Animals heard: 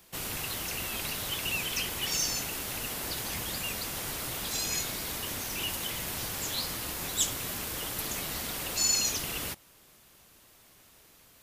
Gray-backed Camaroptera, Speckled Mousebird